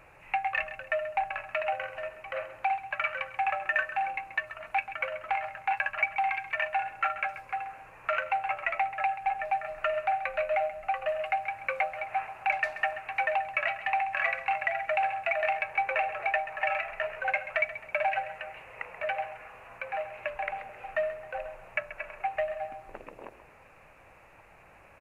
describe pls
The famous chime noise recorded on the old Olympus V-90 played live and recorded with DS-40.